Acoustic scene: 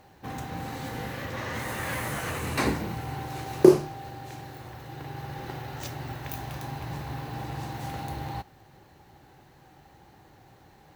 elevator